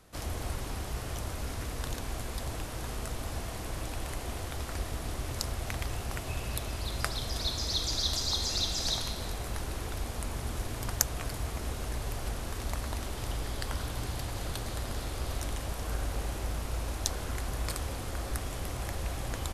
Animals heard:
Ovenbird